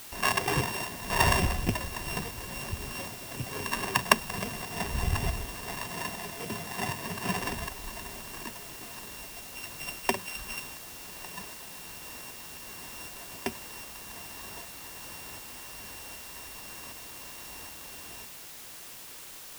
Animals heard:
Cinnamon Bracken-Warbler, White-eyed Slaty-Flycatcher